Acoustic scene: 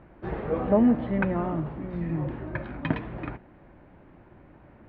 restaurant